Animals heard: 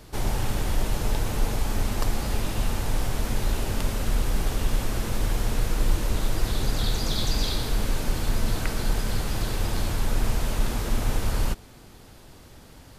Ovenbird, Red-eyed Vireo